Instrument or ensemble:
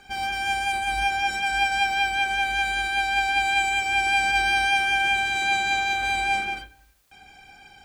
cello